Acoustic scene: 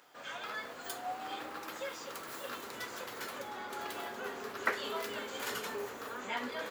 bus